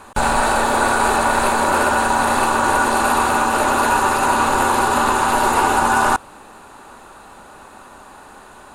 Electric trailer jack sounds like an electric winch, lift or door actuator